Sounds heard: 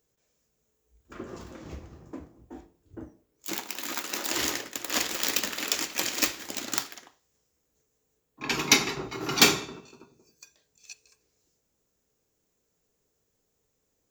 cutlery dishes, wardrobe drawer open close